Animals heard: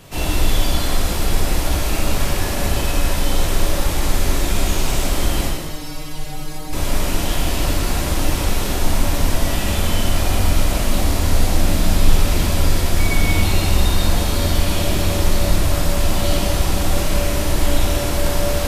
Hermit Thrush, Ovenbird, Red-eyed Vireo